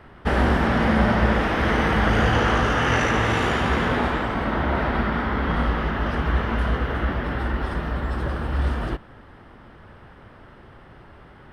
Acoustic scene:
street